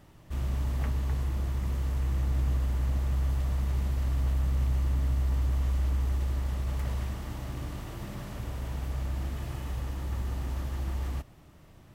Excavator at work, construction.
20120212
construction, engine, seoul